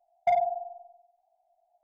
Techno/industrial drum sample, created with psindustrializer (physical modeling drum synth) in 2003.
drum, synthetic, industrial, metal, percussion